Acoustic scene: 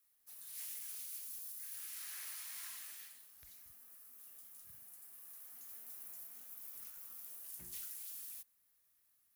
restroom